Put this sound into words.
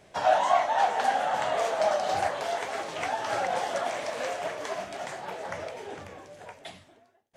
LaughLaugh in medium theatreRecorded with MD and Sony mic, above the people